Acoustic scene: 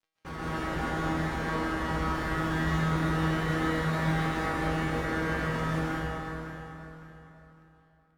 street